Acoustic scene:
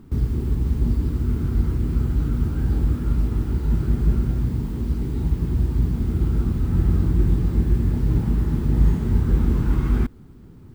residential area